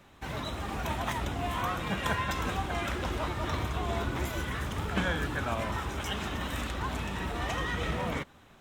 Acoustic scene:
park